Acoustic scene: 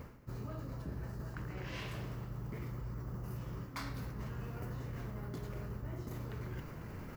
crowded indoor